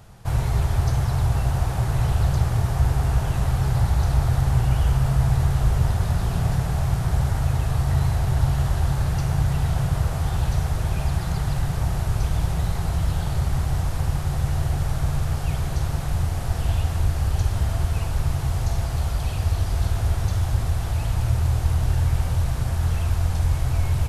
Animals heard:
Tufted Titmouse